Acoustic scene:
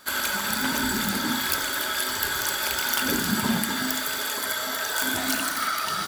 restroom